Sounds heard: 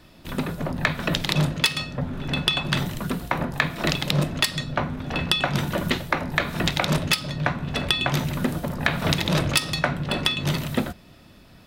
mechanisms